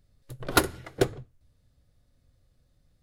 Coffee Machine - Close
Closing a coffee machine